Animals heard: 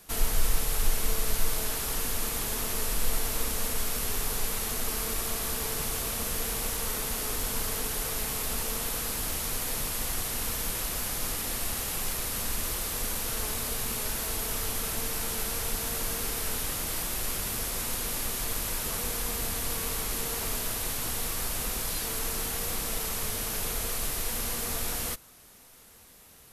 Hawaii Amakihi